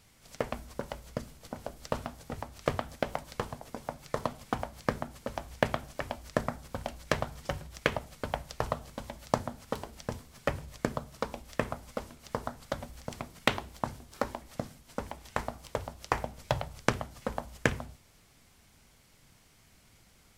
ceramic 10c startassneakers run
Running on ceramic tiles: low sneakers. Recorded with a ZOOM H2 in a bathroom of a house, normalized with Audacity.